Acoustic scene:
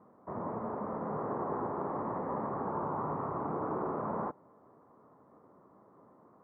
street